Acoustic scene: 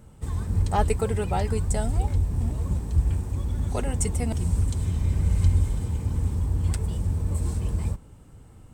car